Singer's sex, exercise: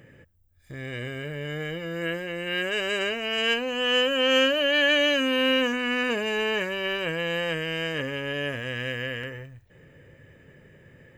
male, scales